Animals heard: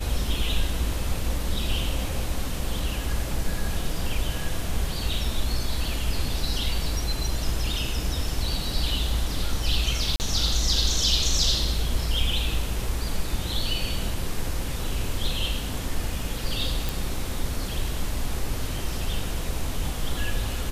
Blue Jay, Eastern Wood pewee, Ovenbird, Red-eyed Vireo, Winter Wren